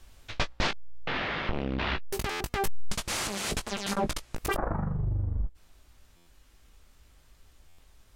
A really destroyed beat from an old drum machine processed with Nord Modular and other effects.
synth, beat, idm, glitch, drum, digital, noise, sound-design, 808, modular